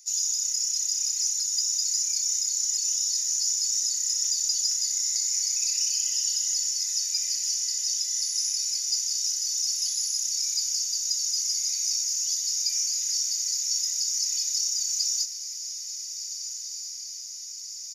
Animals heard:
Black-faced Antthrush, Goeldi's Antbird, Gray-fronted Dove, Spot-winged Antshrike, Striped Woodcreeper